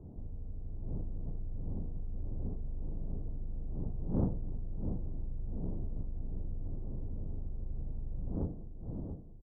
Slow moving car #2
1992 Toyota Camry driving on a country road. I needed this type of sound for an AV with specific time characteristics.
0-10: 30 kph.
10-30: slowing down.
30-35: stopping.
35-50: idling.
Recorded on a Marantz PMD 661, 10 December 2020 at 21:20, with a Rode NT4.
car, country-road